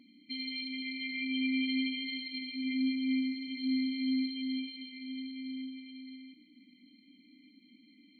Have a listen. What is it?
metal-ring
a strange magical feeling synthesized sound